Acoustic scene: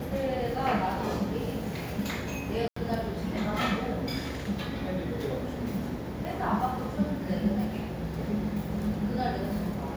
restaurant